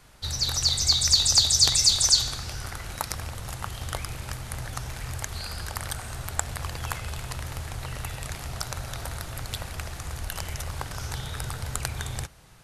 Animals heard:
Gray Catbird, Ovenbird